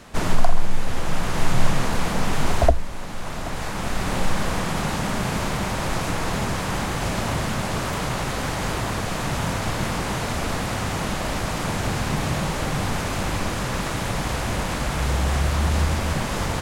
FOA Recording made with the Sennheiser Ambeo VR Mic and a Zoom f8 of the outdoor pool "Prinzenbad" in Berlin, Germany at night. You heear some water dripping and the subway driving by